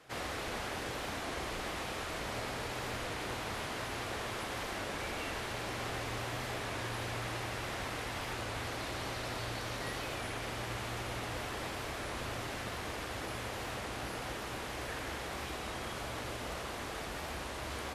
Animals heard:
Wood Thrush